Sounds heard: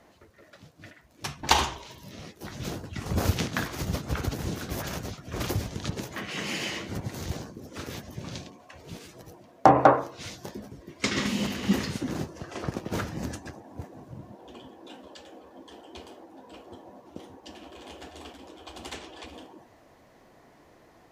cutlery dishes, door open close, footsteps, keyboard typing